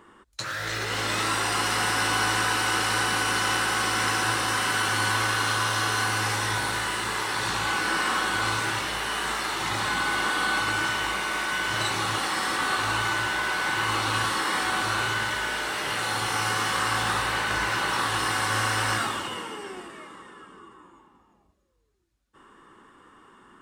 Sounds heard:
vacuum cleaner